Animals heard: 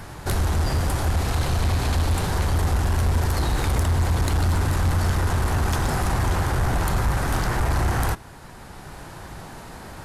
unidentified bird